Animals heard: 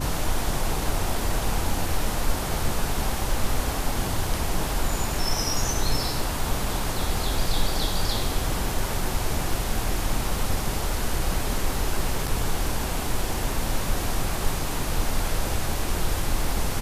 Brown Creeper, Ovenbird